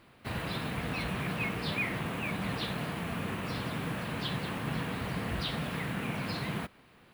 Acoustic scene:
park